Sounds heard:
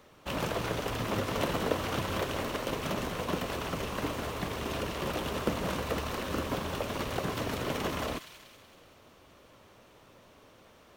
rain, water